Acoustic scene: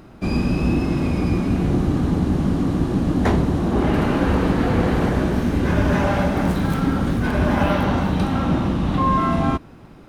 subway